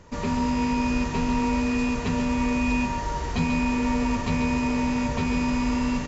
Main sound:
slide rail